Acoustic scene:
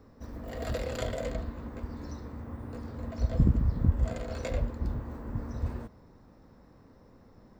residential area